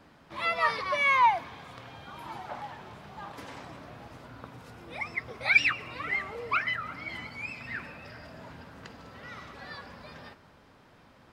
ruins Palestinian children kids playing on dirt mound in rubble of ruined buildings echo3 Gaza 2016
ruins, Palestinian, kids, playing, children